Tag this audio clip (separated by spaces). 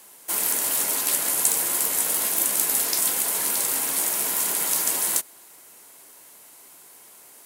bathroom faucet off shower water